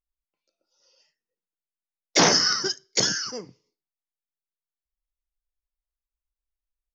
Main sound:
cough